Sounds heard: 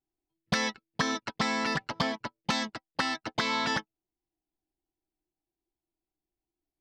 guitar, plucked string instrument, musical instrument, music